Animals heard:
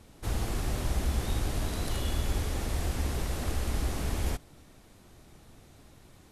Wood Thrush